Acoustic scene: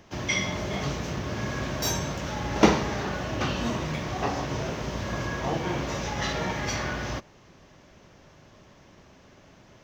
crowded indoor